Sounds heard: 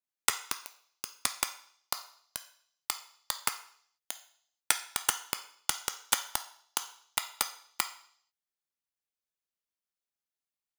typewriter, typing, domestic sounds and home sounds